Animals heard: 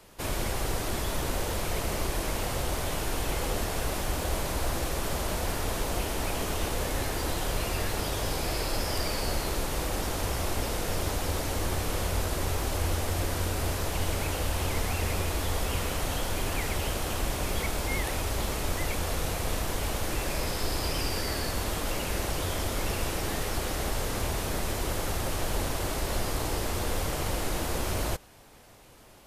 American Robin, Orange-crowned Warbler